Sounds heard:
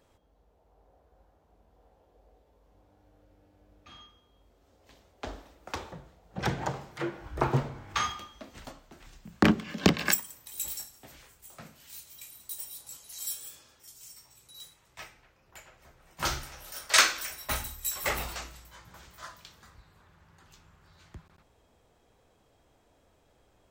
bell ringing, door open close, footsteps, keychain, wardrobe drawer open close